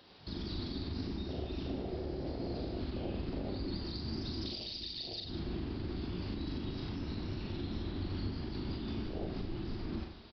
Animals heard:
Chestnut-sided Warbler, Indigo Bunting